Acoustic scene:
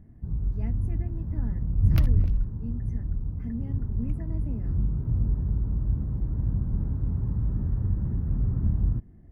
car